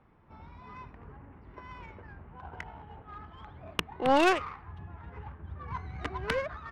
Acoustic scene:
park